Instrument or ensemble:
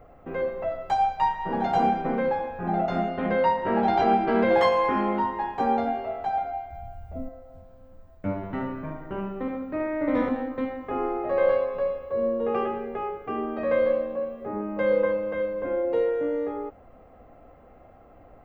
solo piano